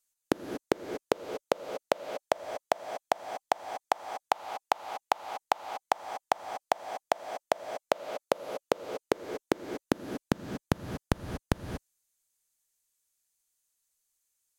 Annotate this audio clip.
chuck-scintilla
chuck, spark, glitch